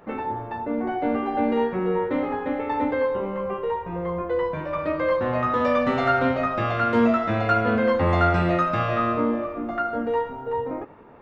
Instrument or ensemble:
solo piano